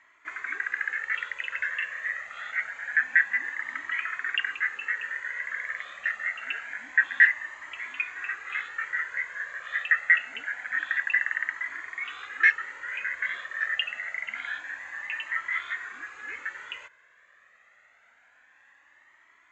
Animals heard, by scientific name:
Boana bischoffi, Leptodactylus latrans, Sphaenorhynchus surdus